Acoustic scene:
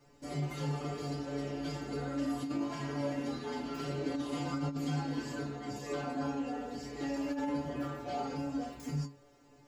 cafe